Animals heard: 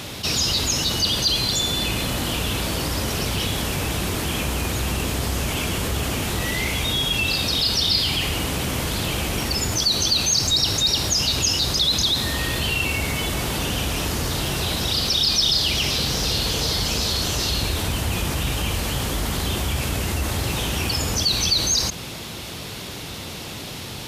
Hermit Thrush, Indigo Bunting, Mourning Warbler, Ovenbird, Red-eyed Vireo